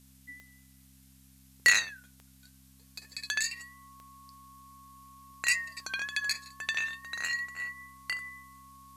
This strange sound was produced by sliding a empty bottle upside down through a glass of water, changing its resonance and the frequency of the sound.
Recorded with Focusrite Solo, Sennheiser 64